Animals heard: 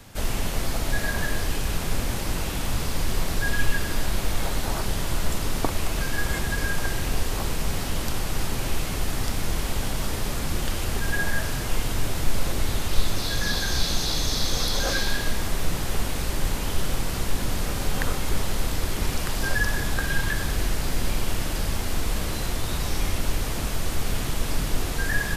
Black-throated Green Warbler, Blue Jay, Ovenbird